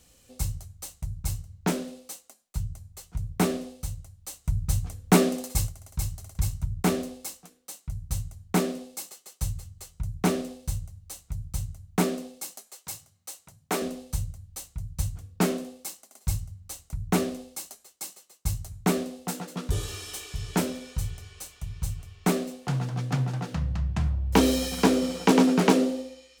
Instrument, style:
drum kit, hiphop